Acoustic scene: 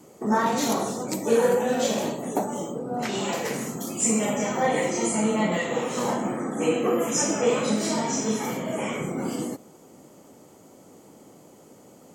subway station